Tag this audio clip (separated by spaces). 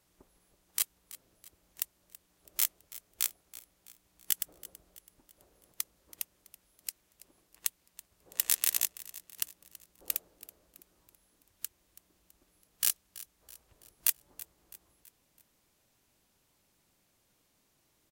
bug electric electricity zap zapper